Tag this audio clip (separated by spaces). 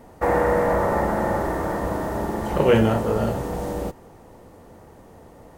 industrial effect horror fx acoustic piano sound sound-effect soundboard